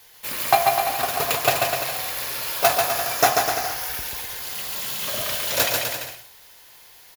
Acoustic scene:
kitchen